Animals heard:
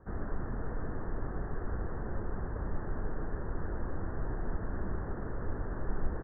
Ovenbird